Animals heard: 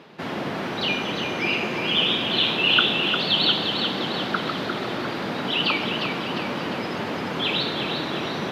Black-throated Green Warbler, Red-eyed Vireo, Scarlet Tanager, Winter Wren